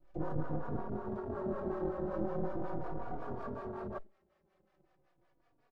Creepy Loop SoundSmith
Hidden creatures making abominable noises in the shadows....
all original sounds looped for some fun!